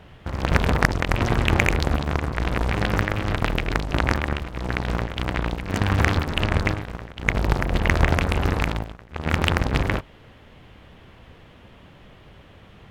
Sizzling granular synth noise.
grains, synth